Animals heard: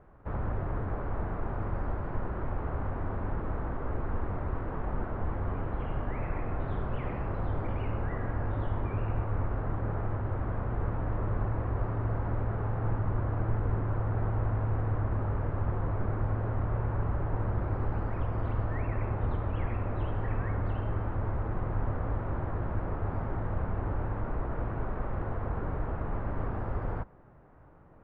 Black-headed Grosbeak, Orange-crowned Warbler, Pacific-slope Flycatcher